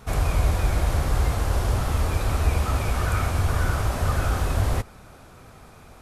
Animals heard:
American Crow, Tufted Titmouse